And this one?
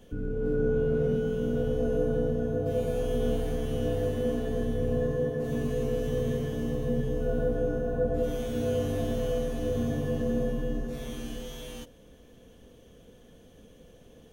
16 ca pads
sci fi machine atmos
amb, ambiance, ambience, ambient, atmo, atmos, atmosphere, atmospheric, background-sound, city, fi, general-noise, horror, music, sci, sci-fi, score, soundscape, white-noise